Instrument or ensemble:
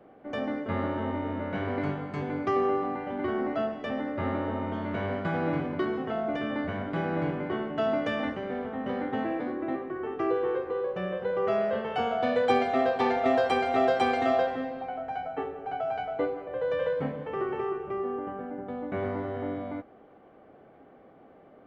solo piano